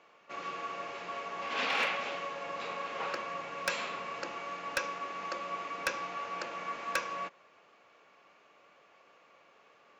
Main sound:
valve